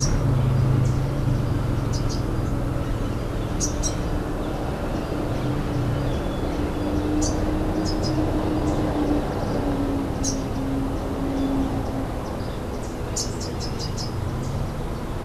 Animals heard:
Rufous-capped Warbler